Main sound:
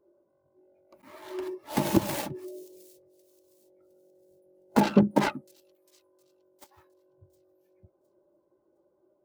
cough